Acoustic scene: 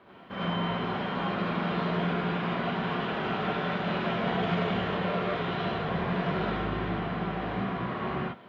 street